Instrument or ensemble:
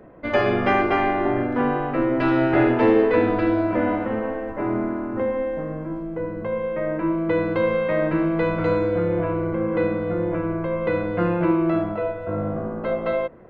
solo piano